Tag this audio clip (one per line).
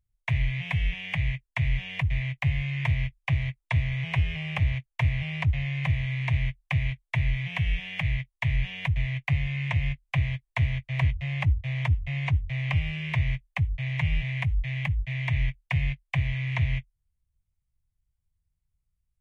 fruityloops
beat